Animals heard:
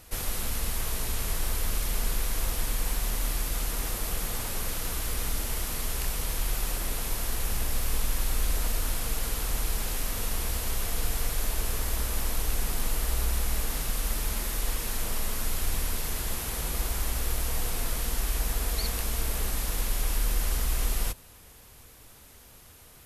Hawaii Amakihi